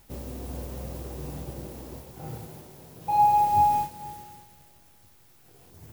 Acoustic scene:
elevator